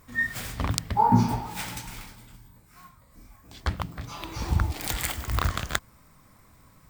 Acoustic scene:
elevator